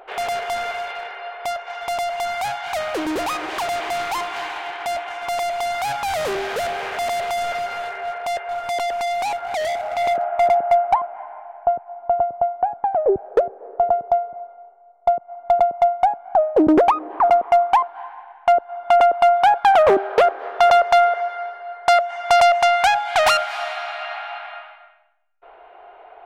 A distorted synth melody created with the Helm freeware synthesizer and fabfilter's Saturn distortion unit